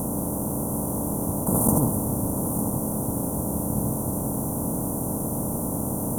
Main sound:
sneeze